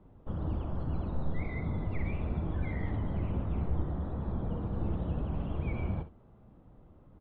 Birds singing at 7 AM on Mexico City. Recorded using an Audio Technica AT2020 microphone facing upwards.